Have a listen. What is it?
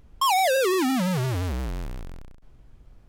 Simple retro video game sound effects created using the amazing, free ChipTone tool.
For this pack I selected the LOSE generator as a starting point.
It's always nice to hear back from you.
What projects did you use these sounds for?
retro, 8-bit, lose, eightbit, computer, over, again, problem, video, loose, death, arcade, fail, end, chip, loser, failure, deadly, classic, electronic, hurt, game, damage, finish, raw, start, hit